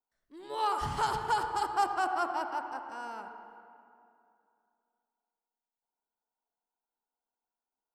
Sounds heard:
laughter, human voice